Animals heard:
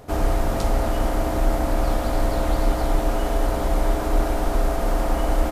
Common Yellowthroat